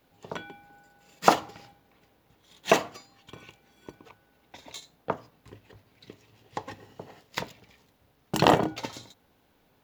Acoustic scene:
kitchen